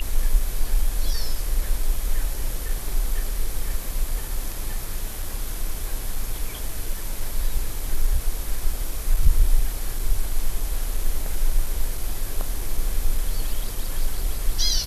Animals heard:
Hawaii Amakihi